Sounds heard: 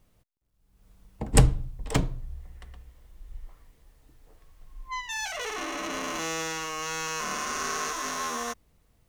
slam, door, domestic sounds and home sounds